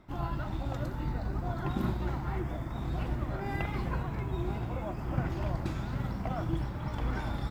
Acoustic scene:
park